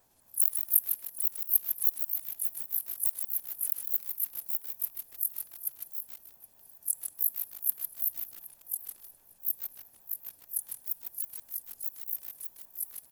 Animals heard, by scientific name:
Metrioptera saussuriana